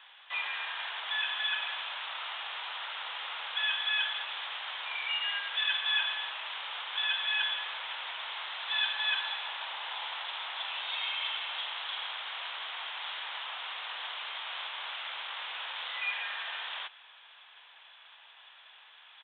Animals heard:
Blue Jay, Ovenbird, Pine Warbler, Wood Thrush